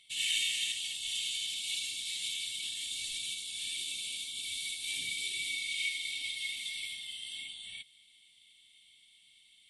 Tried making a sound which a gas grenade could make. Made with hissing in to the microphone and changing pitch and speed a little!